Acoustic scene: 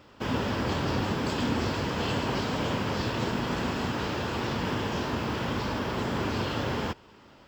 residential area